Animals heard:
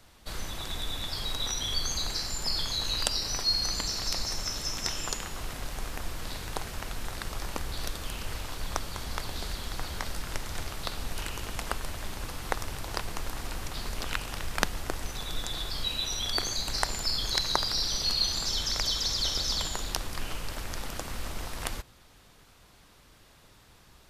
Ovenbird, Pine Warbler, Scarlet Tanager, Winter Wren